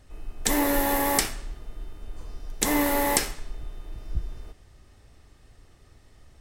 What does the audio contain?
This is the sound of a workstation of the BERG group which contains three different welders. It is used to craft electrical hardware for biomedical projects.